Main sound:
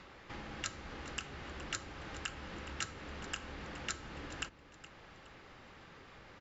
valve